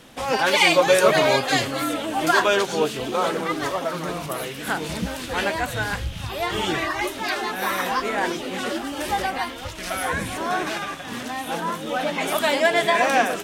village int ext busy walla voices Uganda
walla, kids, MS, Uganda, voices, int, active, adults, Putti, village, ext, busy